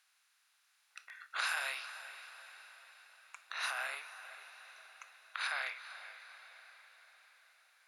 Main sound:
cough